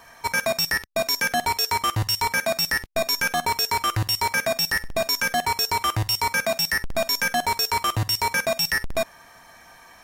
techno 1 gated 120bpm
The developers gave no explanation to its users and continued to sell the non-working app and make other apps as well. These are the sounds I recorded before it was inoperable and the source patches seem to be lost forever.
beep, beeps, metalic, techno